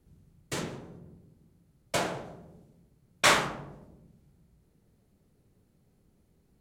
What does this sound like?
Hitting a metal vent with claves.